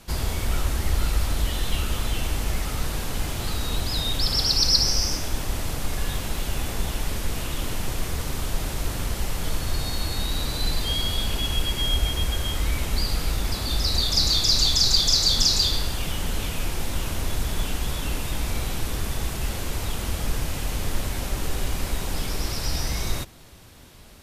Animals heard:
Black-throated Blue Warbler, Eastern Wood pewee, Ovenbird, Pine Warbler, Rose-breasted Grosbeak, Veery, White-throated Sparrow